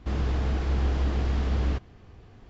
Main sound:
fan